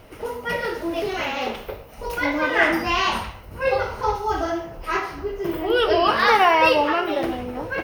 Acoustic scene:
crowded indoor